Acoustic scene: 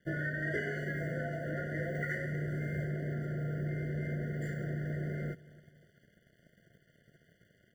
cafe